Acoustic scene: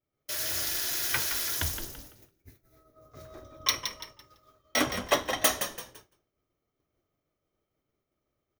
kitchen